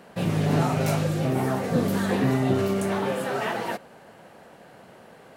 Crowded Café Ambience
This is the sound of a crowded café at night with a jazz band warming up in the background. It was a good night.
Crowded, coffee-shop, jazz